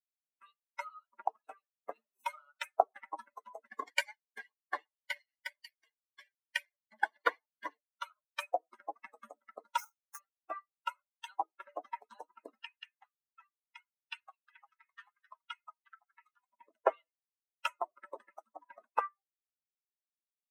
Konnakol with Mridangam
A short example of a short theka in Adi taala (a cycle of 8 beats) on Mridangam and Konnakol (oral percussion). The Mridangam strokes are played along with the corresponding solkattu (onomatopoeic syllables of the Mridangam strokes) said aloud.
Indian-percussion, Adi-taala, Solkattu, Mridangam, bols, Konnakol, CompMusic, Oral-percussion